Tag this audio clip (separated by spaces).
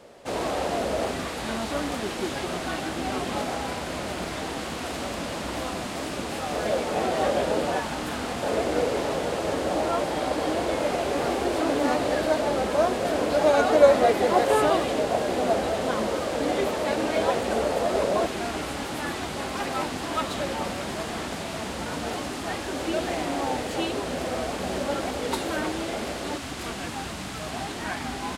crowd people steps voices water field-recording Roma